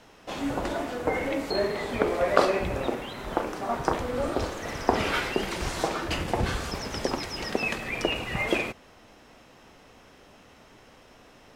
maastricht town sounds
Variation 1) Walking through the city of Maastricht. This was outside of the center, so it's not that crowded, you can even hear some birds. Still there's a bit of traffic driving around.
Recorded with Edirol R-1 & Sennheiser ME66.
people, place, center, walking, field-recording, chatting, driving, town, kids, cars, maastricht, birds, shopping, chattering, city, traffic, centre